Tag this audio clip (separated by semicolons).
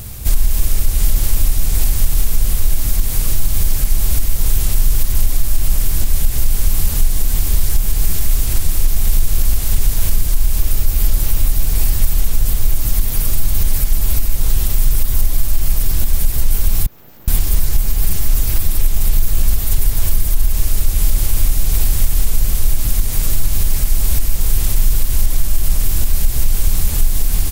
noise; hiss